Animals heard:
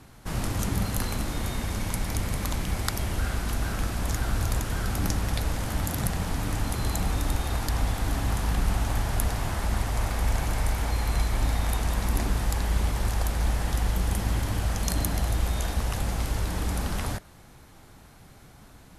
American Crow, Black-capped Chickadee, unidentified bird